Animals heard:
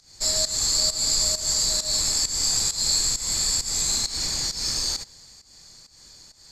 Tawny-bellied Screech-Owl